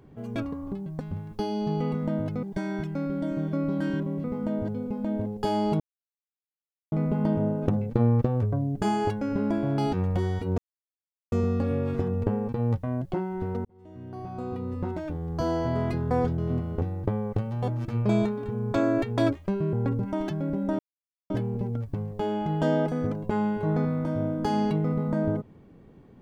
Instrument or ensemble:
acoustic guitar